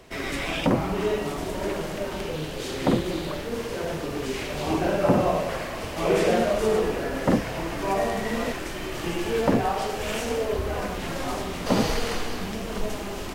Zone B 171224 VARANASI 02
mixing of three tracks around a ceremony on the banks of the Ganges in Benares (India)
boats, ceremony, river